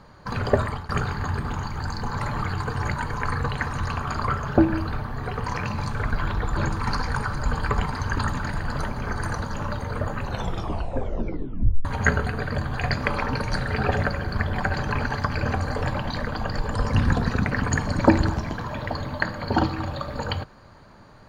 Water draining out of a bathtub with the mic close to the drain. Lots of gurgling sounds and a nice bass sound at the end when the tub empties.